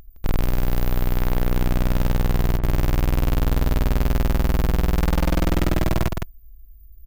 check your volume! Some of the sounds in this pack are loud and uncomfortable.
A collection of weird and sometimes frightening glitchy sounds and drones.
This was created by importing a bmp file into audacity as raw data.
background, data, distortion, drone, electricity, feedback, glitch, inteference, machine, noise, power, raw, static